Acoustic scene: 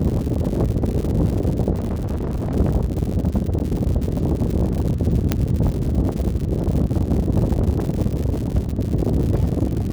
car